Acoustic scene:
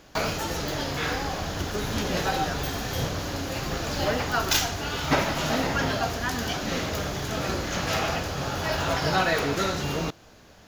crowded indoor